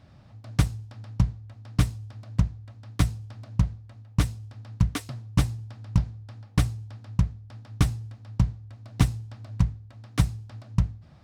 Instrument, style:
drum kit, rock